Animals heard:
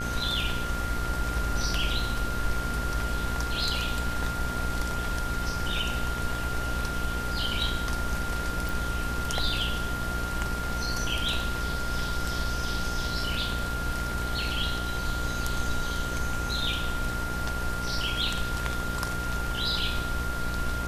Black-and-white Warbler, Ovenbird, Red-eyed Vireo